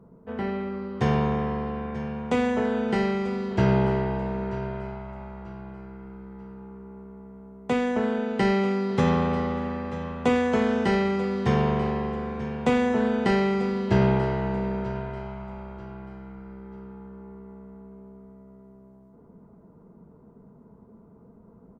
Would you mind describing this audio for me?
short slow piano piece. i made this in Garageband.